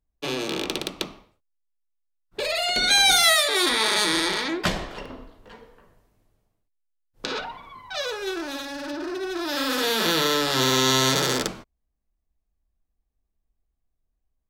Old Door
Sounds from an old creaky door.
closing, creak, creaking, creaky, door, hinge, hinges, squeak, squeaking, squeaky